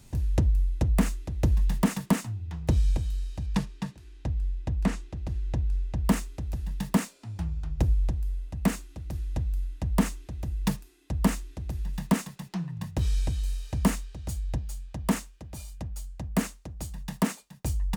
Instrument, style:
drum kit, rock